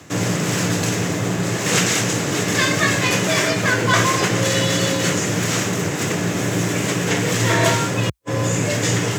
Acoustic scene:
restaurant